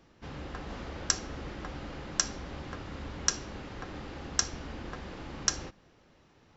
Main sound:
valve